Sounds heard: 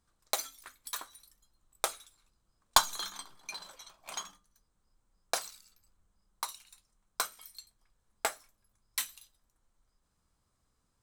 shatter, glass